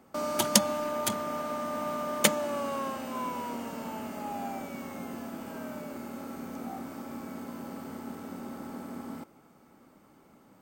0105 DVW500 int stop-unthread
DVW500 tape stopping, unthreading tape into the cassette.
This sample is part of a set featuring the interior of a Sony DVW500 digital video tape recorder with a tape loaded and performing various playback operations.
Recorded with a pair of Soundman OKMII mics inserted into the unit via the cassette-slot.
cue, digital, eject, electric, machine, mechanical, player, recorder, shuttle, sony, video, vtr